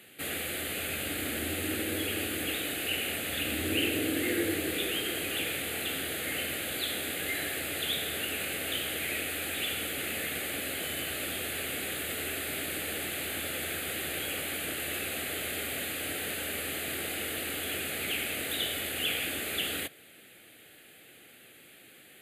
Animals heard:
Black-headed Grosbeak